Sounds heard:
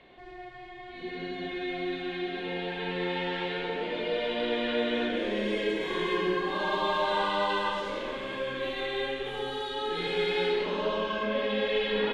singing, musical instrument, human voice, music